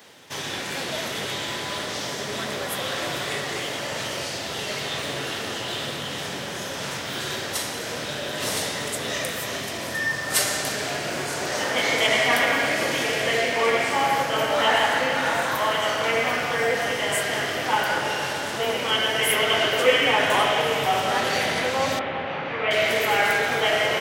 Ambient sounds recorded in the main waiting area of the Milwaukee Amtrak station, July 25 2009. Contains two announcements made over the PA system. Recorded using a Zoom H2.